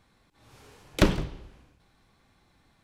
Door closing
The door of the toilette closing.
UPF-CS12, toilette, close